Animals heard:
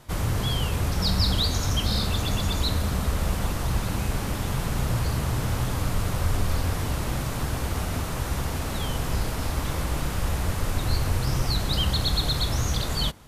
Dusky Flycatcher, Fox Sparrow